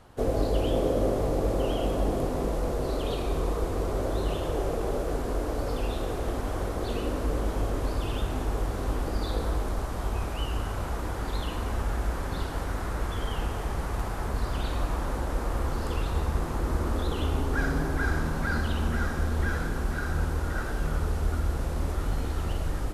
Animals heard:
American Robin, Red-eyed Vireo